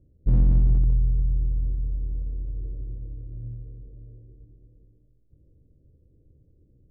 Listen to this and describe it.
Metal hit low big container medium